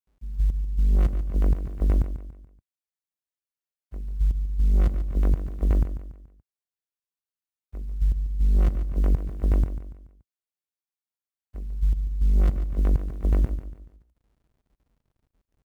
aisha 09 24 10 126bpm bass bursts B
This is a synthesized bass loop I made using Ableton Live.